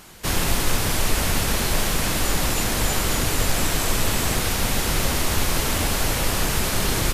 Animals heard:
Golden-crowned Kinglet, Mountain Chickadee